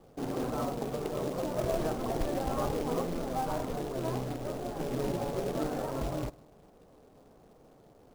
Crowded Bar - Ambient Loop
An ambient loop I created. Will loop seamlessly.
Ambience, Bar, Busy, Crowd, Drinks, Glasses, Large, Noisy, People, Restaurant